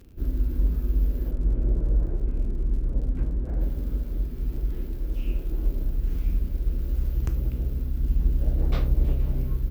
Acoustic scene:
elevator